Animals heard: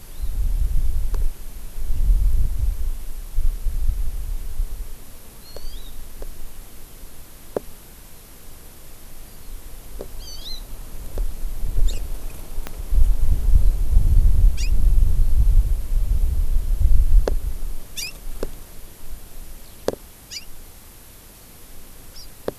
Hawaii Amakihi